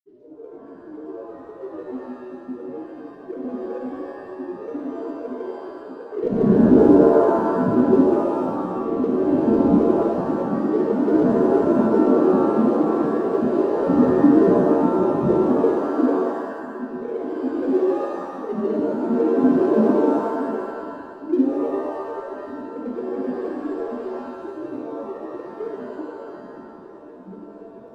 This recording is a sound-walk exercise for my class. This sound-walk starts within a music building to the outside of the building.